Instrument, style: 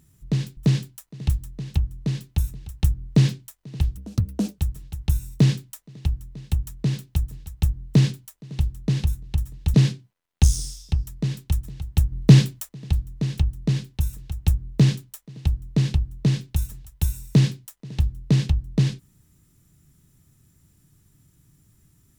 drum kit, funk